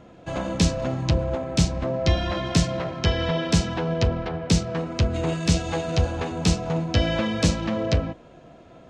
Tecno pop base and guitar 2.
Synths:Ableton live,Silenth1,Kontakt.
rhythm, track, electric, original, synth-bass, pop, metal, loop, clean, chord, Tecno, quantized